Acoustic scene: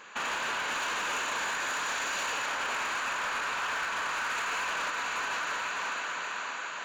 street